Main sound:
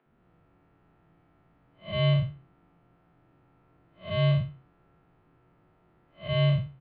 beep or bleep